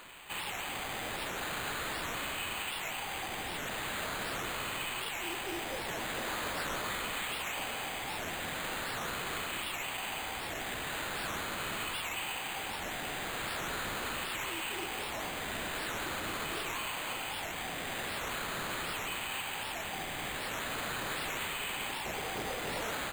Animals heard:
Black-throated Green Warbler, Ovenbird